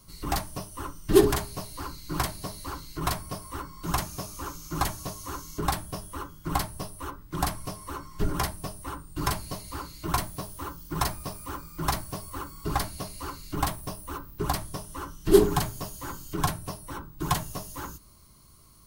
Automatic paste dispensing machine used in the manufacture of electronic circuit boards working in slow mode